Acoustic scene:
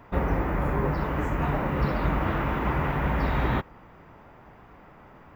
residential area